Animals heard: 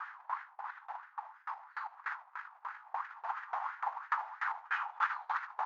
unidentified bird